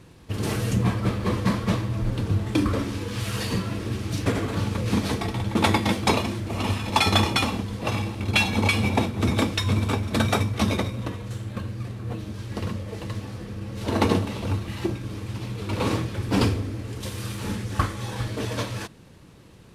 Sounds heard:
cutlery dishes, running water